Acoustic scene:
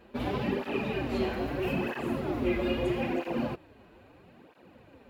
subway station